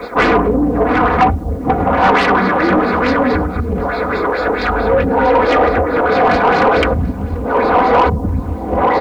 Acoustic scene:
residential area